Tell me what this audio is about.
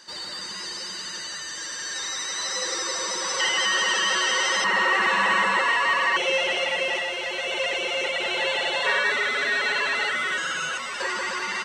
sw sounds 3
Different data transmission sounds in a shortwave radio band. Recorded from an old Sony FM/MW/LW/SW radio reciever into a 4th-gen iPod touch around Feb 2015.